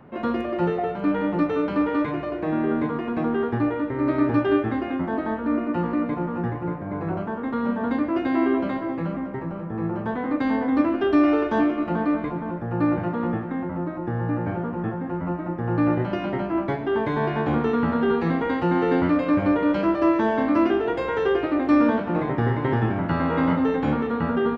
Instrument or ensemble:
solo piano